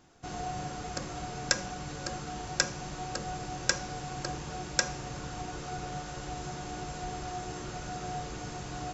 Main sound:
valve